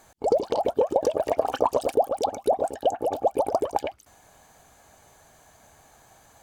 Bubbles Short 1
Blowing through a straw into a bottle of water. Short version.
ocean, blowing, water, bubbles